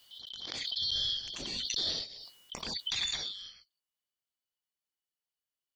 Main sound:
throat clearing